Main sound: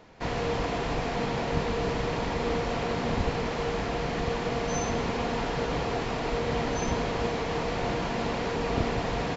fan